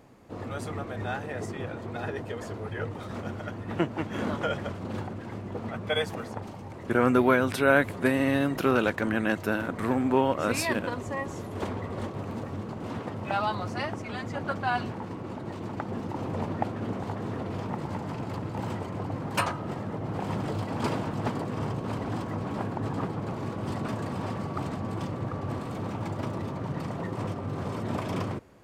REcorded with ZOOM f4 + At 385b, in a town of Jalisco, Mexico.
ambience is for a proyect call Music Hunters.